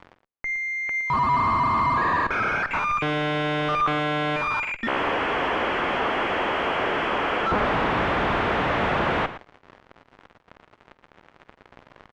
Recorded direct from my laptop when I used to use a dial-up connection. This sound represented many, many lost hours.
computer, modem, electronic, telephony, vintage, bleeps